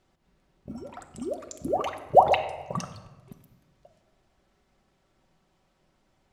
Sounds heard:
water, liquid